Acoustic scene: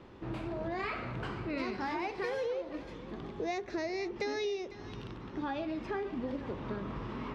cafe